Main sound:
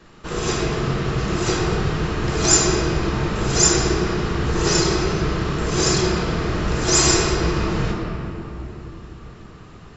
slide rail